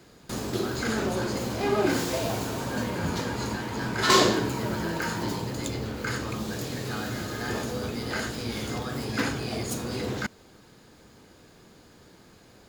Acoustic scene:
restaurant